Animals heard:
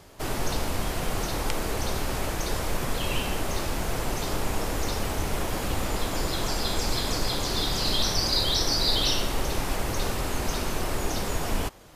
Blue-headed Vireo, Common Yellowthroat, Golden-crowned Kinglet, Least Flycatcher, Ovenbird